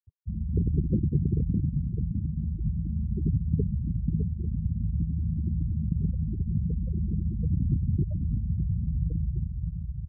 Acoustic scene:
street